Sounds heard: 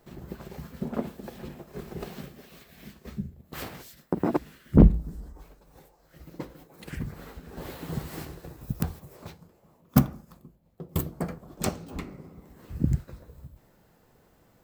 door open close